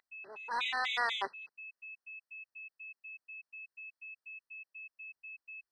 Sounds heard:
meow, cat, domestic animals and pets, animal